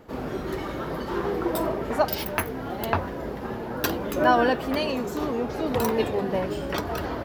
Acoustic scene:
restaurant